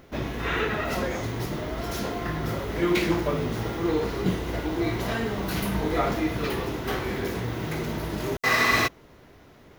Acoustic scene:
cafe